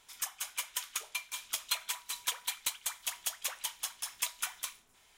Various sounds from around my kitchen this one being the microwave being a hand whisk
kitchen, wisk